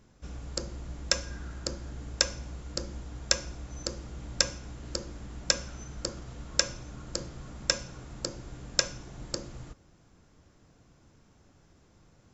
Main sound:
valve